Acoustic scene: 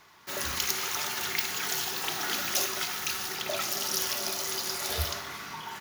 restroom